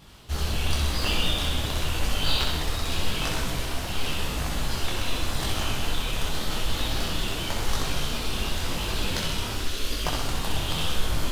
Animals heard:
Ovenbird, Red-eyed Vireo